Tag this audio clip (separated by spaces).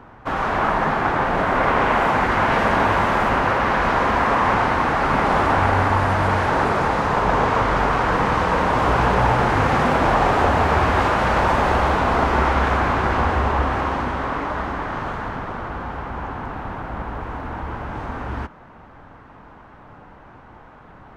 bridge bys don parkway pass subway toronto traffic under valley